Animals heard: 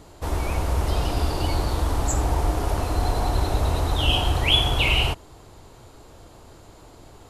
Scarlet Tanager, unidentified bird